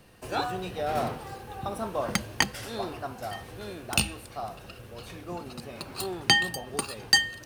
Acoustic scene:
restaurant